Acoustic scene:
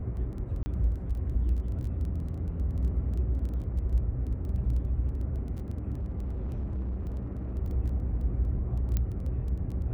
car